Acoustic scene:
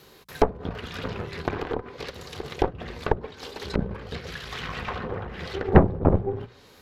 kitchen